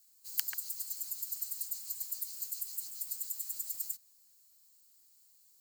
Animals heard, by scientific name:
Decticus albifrons